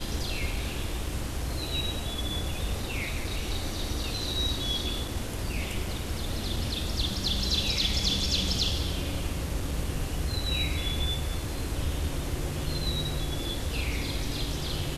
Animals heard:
Black-capped Chickadee, Ovenbird, Red-eyed Vireo